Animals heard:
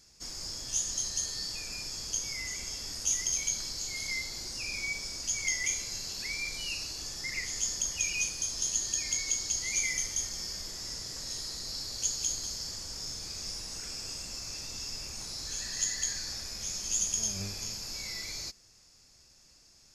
Amazonian Barred-Woodcreeper, Hauxwell's Thrush, Little Tinamou, Long-billed Woodcreeper, unidentified bird